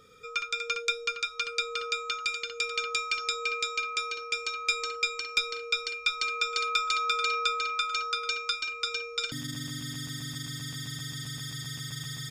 Positive status.
E-drum plus Al-gong. Condensator mic
sense, status, mood, feelings